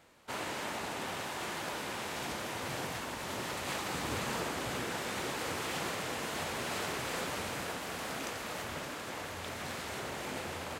The sound of ocean waves breaking through rocks on the beach. Recorded in Caloundra using the Zoom H6 XY module.